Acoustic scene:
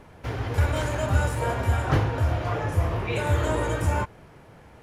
cafe